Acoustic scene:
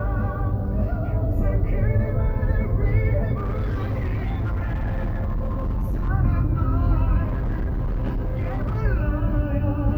car